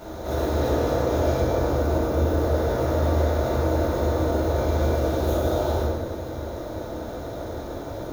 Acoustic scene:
restroom